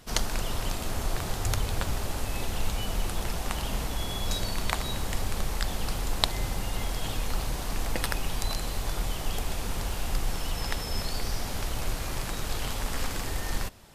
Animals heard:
Black-throated Green Warbler, Hermit Thrush